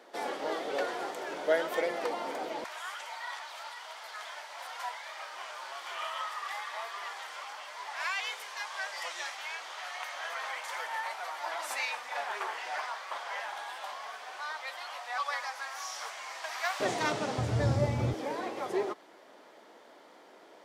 Amusement Park (Ambience)
Six Flags México ambience.
crowd, ambience, field-recording, games, outdoor, mechanical